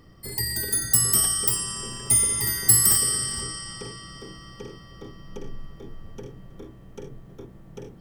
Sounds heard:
clock, mechanisms